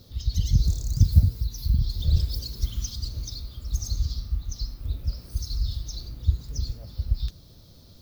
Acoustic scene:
park